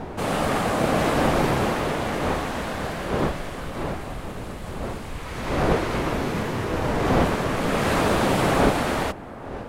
Coloane HacsaBeach 4 50
Hacsa Beach Coloane Macau